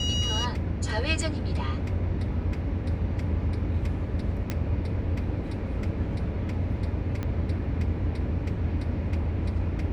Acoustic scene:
car